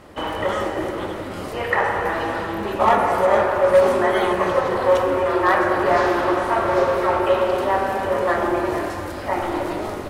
Indoor environment at Budapest Grand Market Hall
Environment of Budapest Grand Market Hall in 2014, lasd days before christmas.
budapest, grand, hall, market, people